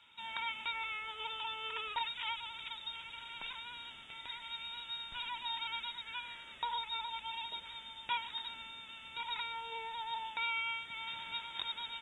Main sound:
mosquito